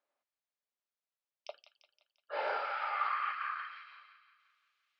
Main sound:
sigh